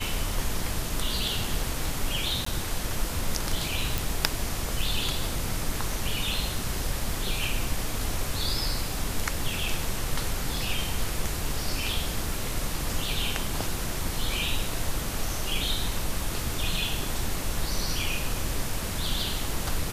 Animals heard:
Red-eyed Vireo